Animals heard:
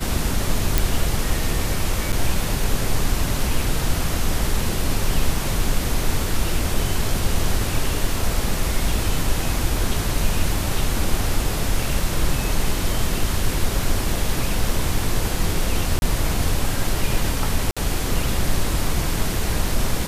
Hermit Thrush, Red-eyed Vireo